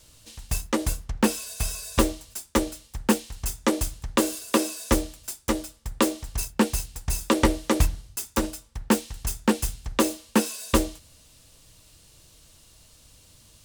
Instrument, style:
drum kit, neworleans